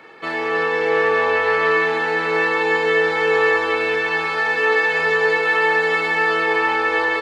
Suspense Strings (Cinematic)
I created this track in GarageBand using cinematic strings (Violins).
The strings build up to some kind of reveal/climax. 18 seconds in length. Thanks.
Bulent Ozdemir